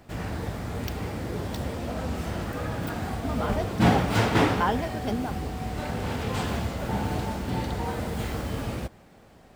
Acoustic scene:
cafe